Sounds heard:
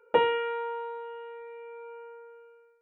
piano, keyboard (musical), musical instrument, music